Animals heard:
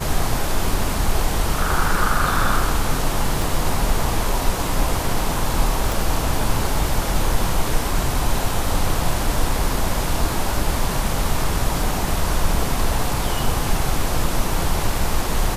Hairy Woodpecker